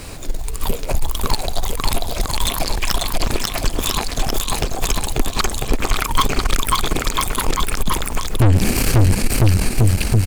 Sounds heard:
chewing and mastication